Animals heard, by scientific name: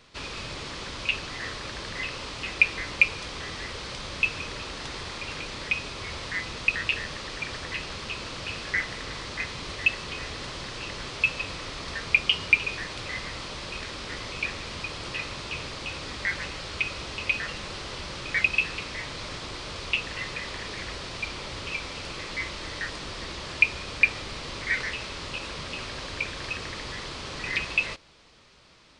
Boana bischoffi, Sphaenorhynchus surdus